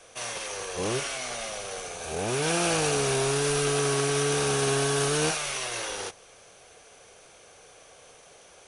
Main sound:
chainsaw